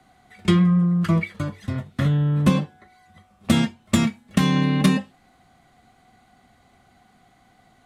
Dmajor jazzy2 100bpm
Part of the guitarholica pack.
Jazz, rock, pop ... you decide !